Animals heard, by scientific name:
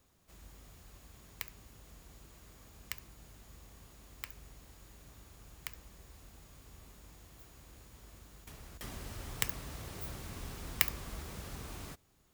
Tylopsis lilifolia